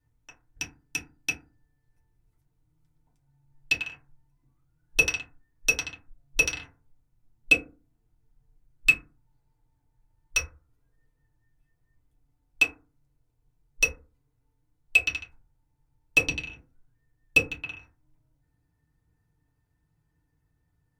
A small wood block hit with a hard plastic mallet. Creates a very simple, high-pitched dry percussive sound.
delicate, wood, wooden, simple, percussion, block, hit